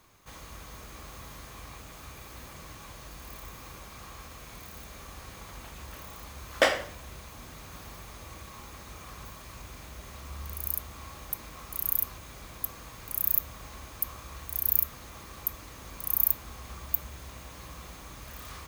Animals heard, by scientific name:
Ancistrura nigrovittata